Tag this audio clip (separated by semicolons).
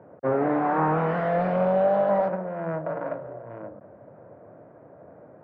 gear; racing; automobile; moving; fast; vehicle; race; engine; driving; race-car; vroom; car; accelerating; speeding; motor; revving; drive; screeching; tires